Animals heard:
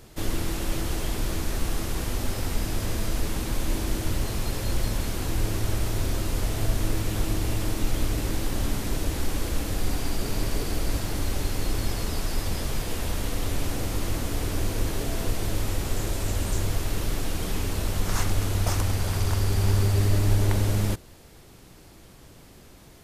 Blackburnian Warbler, Dark-eyed Junco, Yellow-rumped Warbler